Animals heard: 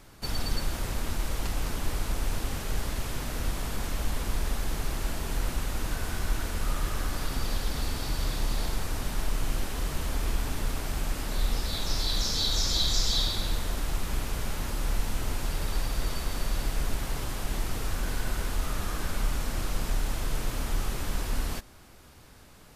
American Crow, Dark-eyed Junco, Ovenbird